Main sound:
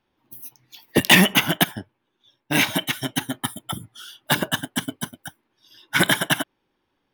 cough